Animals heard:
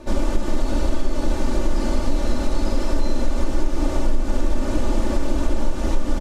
Black-throated Green Warbler, Winter Wren